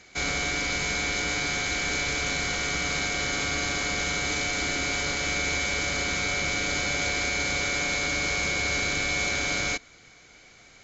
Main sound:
pump